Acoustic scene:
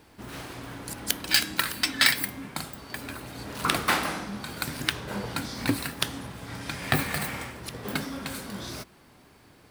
restaurant